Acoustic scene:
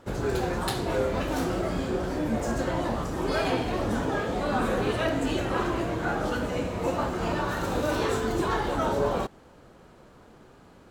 crowded indoor